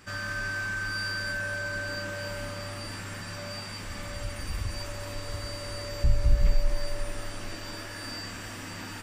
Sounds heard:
bell ringing, vacuum cleaner